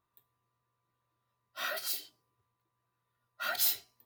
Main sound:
sneeze